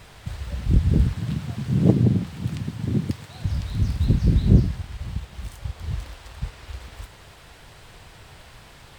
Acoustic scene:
park